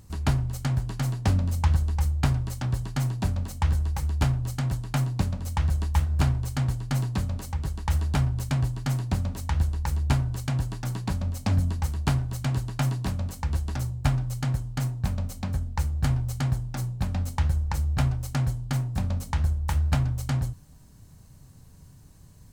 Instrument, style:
drum kit, latin